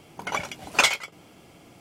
rattling glass bottles impact
Like with the cans I kicked a glass bottle bank and some of the bottles inside toppled over.
tumble, glass, bottle, kick, recycling, impact, rattle, topple